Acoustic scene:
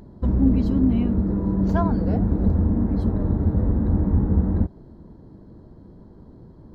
car